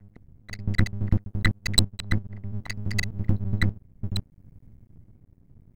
Tick loop 2 (120 bpm)
loop, fx, 120bpm